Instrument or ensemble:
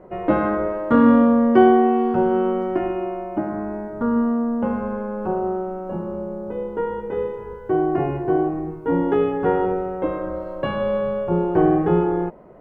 solo piano